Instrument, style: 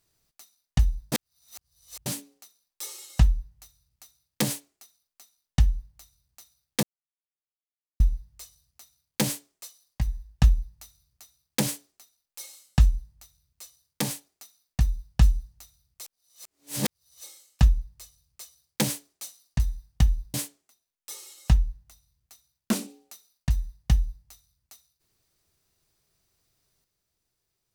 drum kit, rock